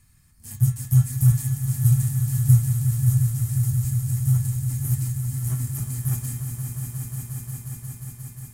rubber sample
thats a piece of a recording i did rubbing a rubber bar/stick on the
metallic little table of my sitting room. i will be adding more cuts of
the recording, and the full recording as well, in this pack called "rub
beat", soon...